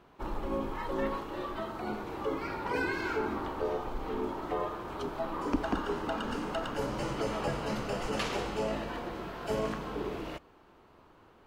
Atmo Offenbach - Barrel Organ on Frankfurter Straße
..it's March. A barrel organ player is standing in the pedestrian precinct. People walk by. Some stop to watch and listen. From time to time some kids run across shouting and laughing.
Recorded on my Zoom in stereo, live and on location in Offenbach am Main.
precinct, urban, Strassenatmo, Drehorgel, hand-organ, street, Drehleier, Atmo, backround, Fussgaengerzone, pedestrian, shopping, barrel-organ, Einkaufsstrasse, Stadtatmo, city, field-recording